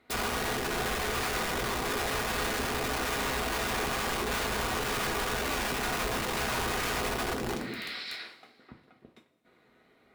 A mono field-recording of a Coleman petrol (gasoline) camping stove being pumped with air to provide pressure in the tank, the valve is then opened and the fuel is ignited. Rode NTG-2 > FEL battery pre-amp > Zoom H2 line in.
fire, burn, ignition, field-recording, flame, burning, mono, petrol, stove, burner, gasoline, combustion